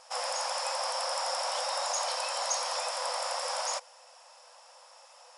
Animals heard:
Black-capped Chickadee